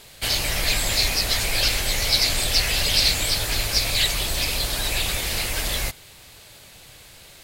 Lots of skylarks
EDIT: Starlings, not skylarks!!
The sound of a lot of starlings, sitting in trees just about 150 m away from where i was standing. In the background the farmers are busy in the fields harvesting, so you might hear some noise from tractors. This was recorded from my garden, with a Sony minidisc MZ-R30 with binaural in-ear microphones.